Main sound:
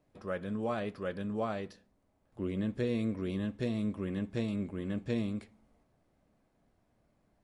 speech